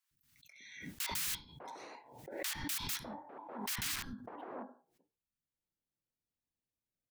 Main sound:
throat clearing